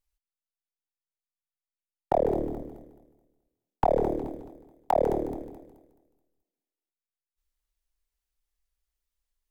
140 bpm ATTACK LOOP 1 ELEMENT 5 mastererd 16 bit
One of the elements of the complete loop. The sound resembles an acidic
bass sound. Mastered down to 16 bits using mastering effects from
Elemental Audio and TC.
techno, 140bpm, drumloop, beat